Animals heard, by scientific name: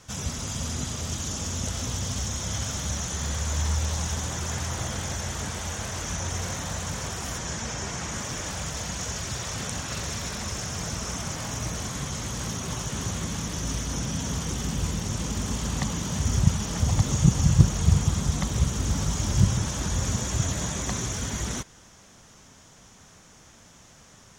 Tettigettalna josei